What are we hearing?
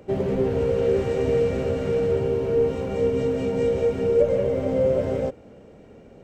This is for a play in a scene high up in the sky. A shaman calls on the North Wind to help him show another man the truth about himself. The mood is meditative.